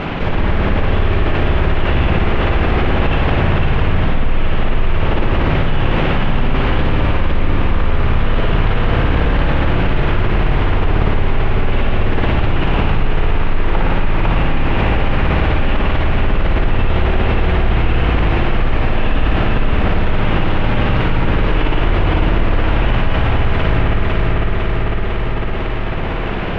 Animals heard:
Red-eyed Vireo